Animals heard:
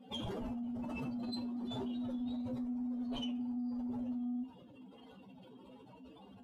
Black-throated Green Warbler, Red-eyed Vireo